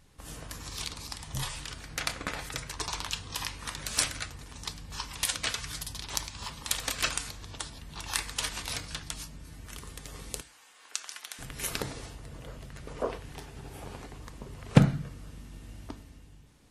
Turning the pages of the book Ezra in the bible (dutch translation) the church has given my father in 1942. A few years later my father lost his religion. I haven't found it yet.
paper, book, turning-pages